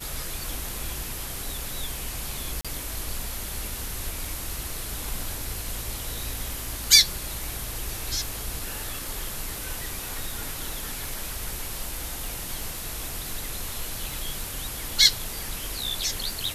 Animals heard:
Eurasian Skylark, Hawaii Amakihi